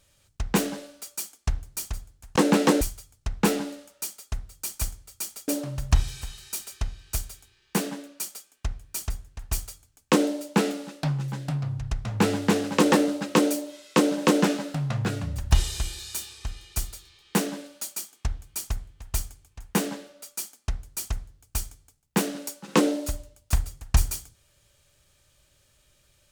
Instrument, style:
drum kit, hiphop